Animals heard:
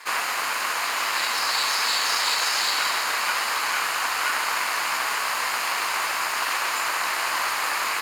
Ovenbird